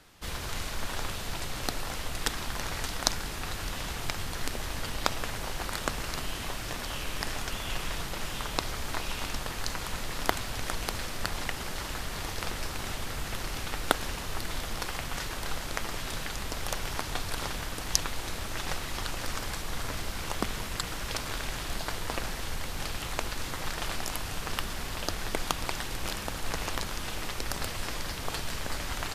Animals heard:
American Robin